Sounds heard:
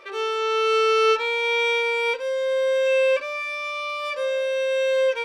bowed string instrument, musical instrument, music